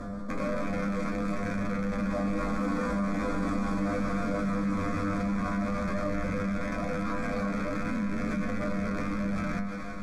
Weimar Theaterplatz
ambience, city, field-recording, people, public-place, skateboards